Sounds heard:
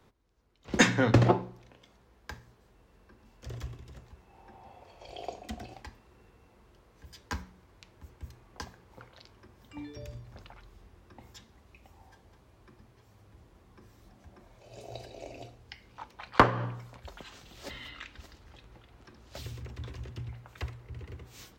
keyboard typing, phone ringing